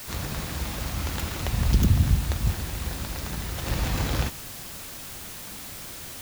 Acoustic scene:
residential area